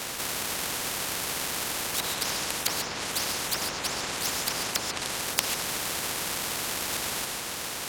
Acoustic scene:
park